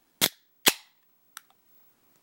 Load Up
cracking a soda can
recorded on my iPhone in FingerBeat
can, click, crack, pop, soda